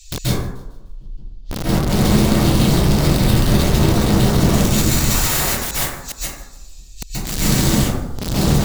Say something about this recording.
Edited from Table Drums.